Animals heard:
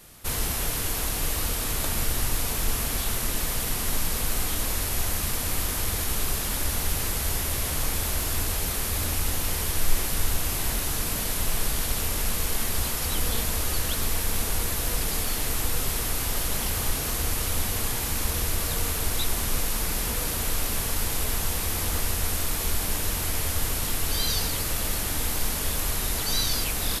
Eurasian Skylark, Hawaii Amakihi